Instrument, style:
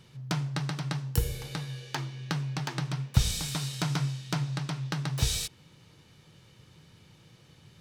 drum kit, jazz